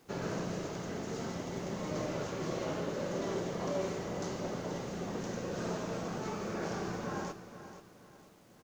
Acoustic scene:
subway station